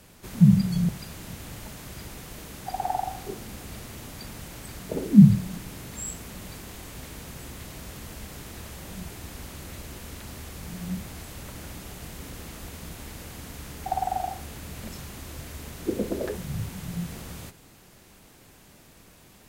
Frozen lake making sounds as it's freezing, some birds (woodpecker and something else) and a dog can be heard.